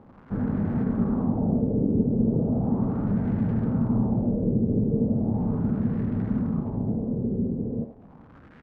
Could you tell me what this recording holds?
This is a sound I recorded at "Bobigny-Pantin-Raymond Queneau" subway station in the outskirts of Paris. There is a very interesting acoustical phenomena happening there each time a train leaves the station haeding to Bobigny: a few seconds after the train has left the platform, a huge, dark and overwhelming "roar" can be heard in the tunnel. I don't think this is unique, but it certainly is fun to listen to (!) Recorded with a zoom h2n in X/Y stereo mode.